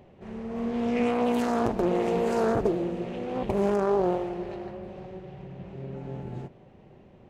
The sound of British Touring Cars racing around Thruxton during qualifying. Stereo. Recorded with Nokia Lumia 1520